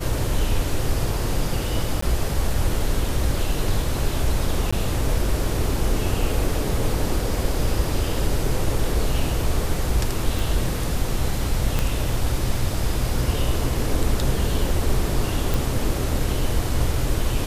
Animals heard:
Dark-eyed Junco, Ovenbird, Red-eyed Vireo